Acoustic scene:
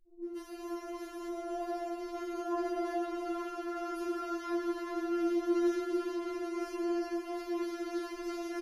subway station